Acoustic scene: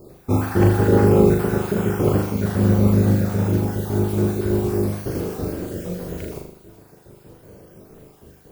residential area